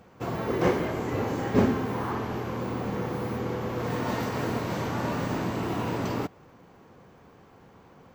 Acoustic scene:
cafe